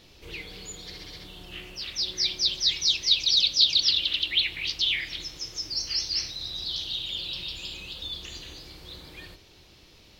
Linnunlaulu, lintuja metsässä / Birdsong, birds singing lively in the woods in the early summer, e.g. chaffinch, tree pipit, wood pigeon
Linnut laulavat vilkkaasti metsässä, alkukesä, mm. peippo, metsäkirvinen, etäällä sepelkyyhky.
Paikka/Place: Suomi / Finland / Lohja, Karkali
Aika/Date: 22.05.1992